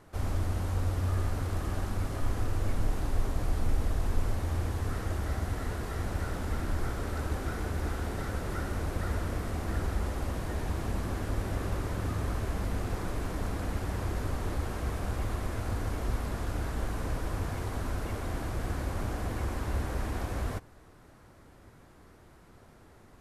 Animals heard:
American Crow